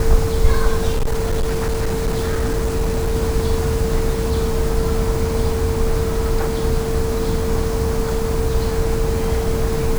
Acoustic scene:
park